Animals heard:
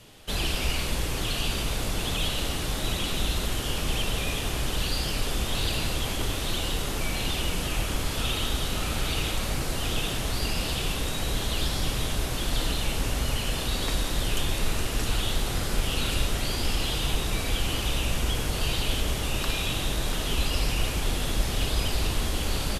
Eastern Wood-Pewee, Red-eyed Vireo